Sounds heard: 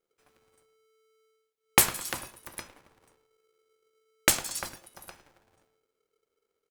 shatter, glass